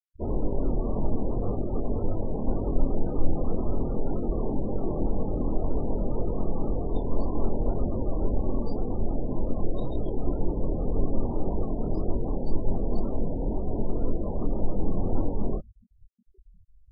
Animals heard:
Black-throated Green Warbler, Winter Wren, Yellow-rumped Warbler